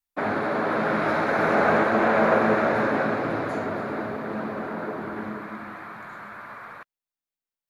This is a recording of cars travelling over a bridge with a open steel mesh on it's surface.
lowhum, steeldeck